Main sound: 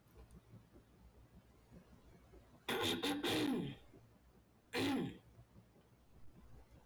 throat clearing